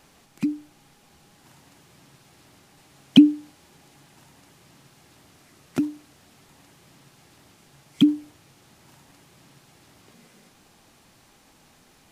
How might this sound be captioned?
Four takes at the beginning of the plopping of a small bottle with a cork lid being opened, then shaking the bottle slightly to hear the liquid inside.